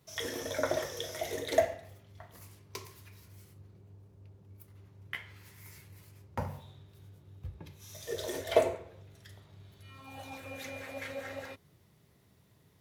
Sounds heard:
running water